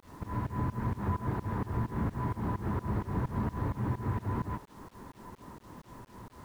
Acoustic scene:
car